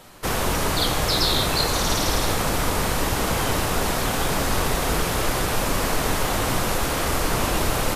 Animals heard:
Fox Sparrow, Western Tanager